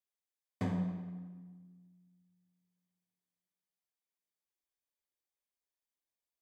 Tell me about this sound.
Davul(Greek ethnic instrument) Beat Recorded in Delta Studios. Double Beat.
Effect used: Organ reflect plus compressor